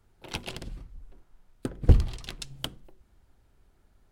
Open and close a door